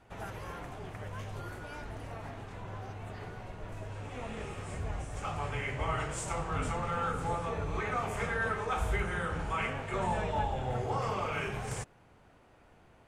Recorded near home plate in a minor-league ballpark. The home team is at bat. There is lots of chatter in the crowd, you can occasionally hear the "smack!" of the pitched ball hitting the catcher's glove, but there is very little audible that can be related to action on the field until about half way through when the batter hits an RBI and the crowd cheers.
This is followed by more crowd chatter, announcements, and the sound of a batter hitting a fly which is caught for an out.
ambient, baseball, crowd, game, hit, league, minor, out